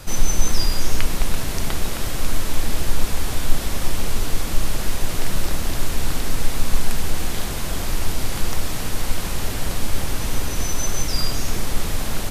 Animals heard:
Black-throated Green Warbler